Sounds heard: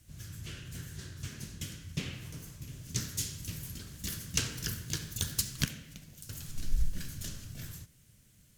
run